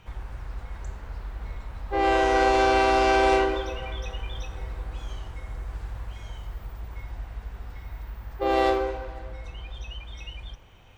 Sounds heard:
train, rail transport, vehicle